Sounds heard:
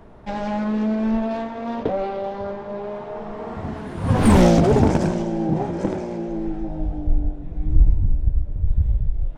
race car and auto racing, accelerating and revving and vroom, car, motor vehicle (road), vehicle, engine